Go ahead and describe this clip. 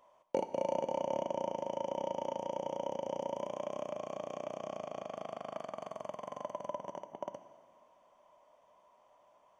Voice Horror
Horror, stress, Voice